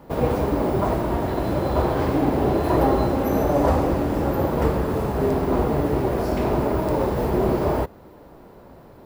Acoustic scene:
subway station